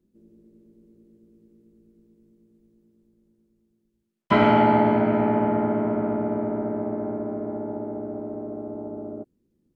Detunned Piano Five Samples
Five untunned keys of real broken piano
tuned, keys, film, horror, madness, abnormal, pumping, piano, fear, not, mystical, strings, death, otherworldly, mystic, upset